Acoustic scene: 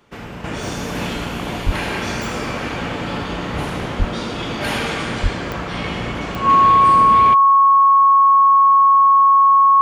subway station